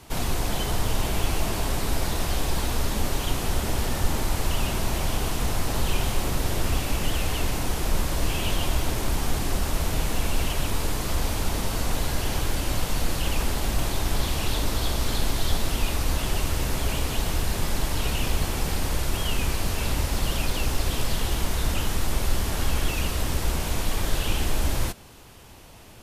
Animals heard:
Ovenbird, Red-eyed Vireo